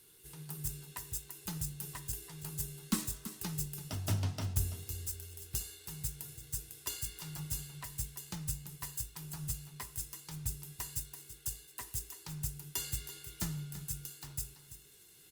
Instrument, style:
drum kit, afrocuban